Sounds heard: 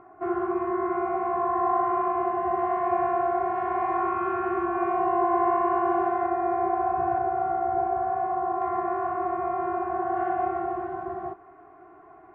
siren, alarm